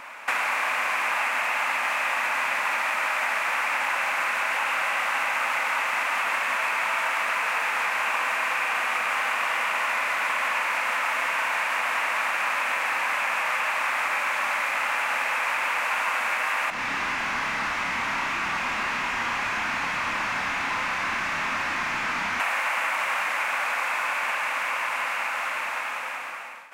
This sample is part of the "Space Drone 3" sample pack. 1minute of pure ambient space drone. Another dense industrial atmospheric drone.
ambient, soundscape, space, reaktor, drone